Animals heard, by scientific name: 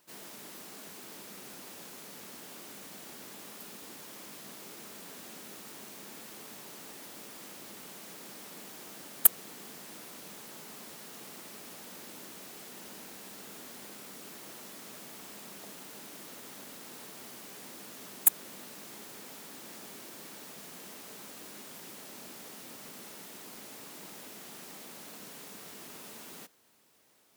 Poecilimon ornatus